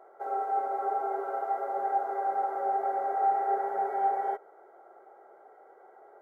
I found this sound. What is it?
Fantasy Landscape
A disturbing, hypnotic sonic landscape from outer space. Sample generated via computer synthesis.
terror, ambient, scifi, drone, landscape, scary